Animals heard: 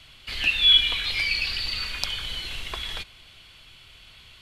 Apapane